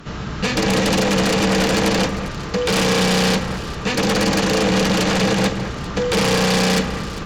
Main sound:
slide rail